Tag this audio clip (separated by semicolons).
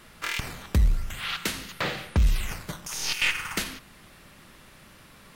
percussion-loop; loop; rhythm; percussion; groovy; drum-loop; drums; electronic; glitch; beat; drum